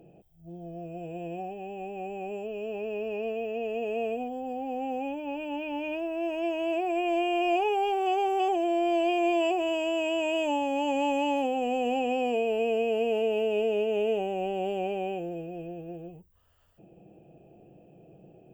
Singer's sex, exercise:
male, scales